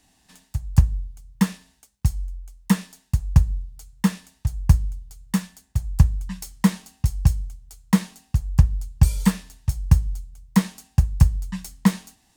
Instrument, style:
drum kit, rock